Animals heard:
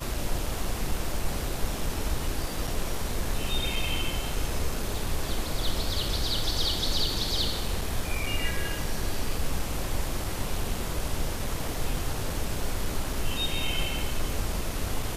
Ovenbird, Wood Thrush